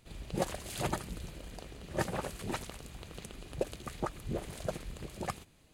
Islanti, muta kuplii, kiehuu, kuuma lähde, mutalähde / Iceland, geothermal mud boiling, bubbling, hot spring, a close sound
Savilähteen kuplintaa, pientä porinaa ja isoja, paksuja loiskahduksia. Lähiääni.
Paikka/Place: Islanti / Iceland
Aika/Date: 1981
Boil, Bubble, Clay, Field-Recording, Finnish-Broadcasting-Company, Geoterminen, Iceland, Islanti, Kiehua, Kuplat, Kuplia, Mud, Muta, Pool, Pulputtaa, Pulputus, Savi, Soundfx, Tehosteet, Yle, Yleisradio